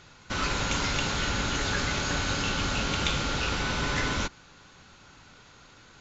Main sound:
pump